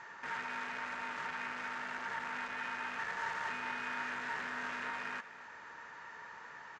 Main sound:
slide rail